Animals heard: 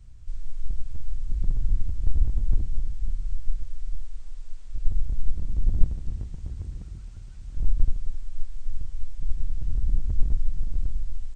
Band-rumped Storm-Petrel